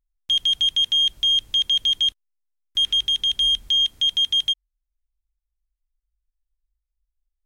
keyfob beeps
This is a recording of one of those keyfobs that you whistle to and to make it beep so you can find it. Came from Target. Recorded on a ipod touch 3G with Blue Mikey Stereo microphone using FiRe app.